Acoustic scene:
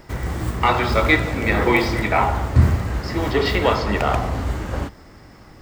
residential area